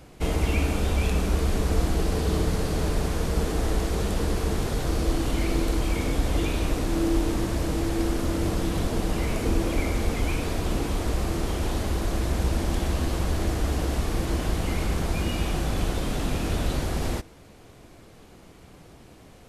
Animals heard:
American Robin